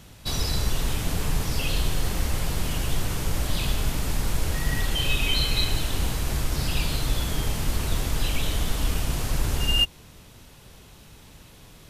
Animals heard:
Eastern Wood pewee, Hermit Thrush, Red-eyed Vireo